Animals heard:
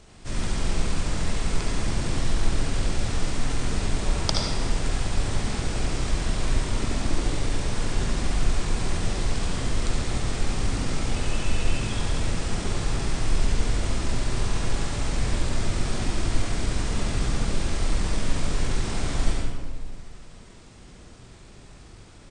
Yellow-rumped Warbler